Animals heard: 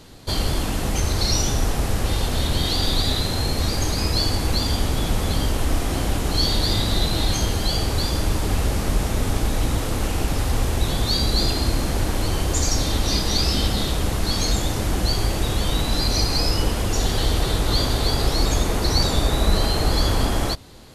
American Goldfinch, Black-capped Chickadee, Eastern Wood-Pewee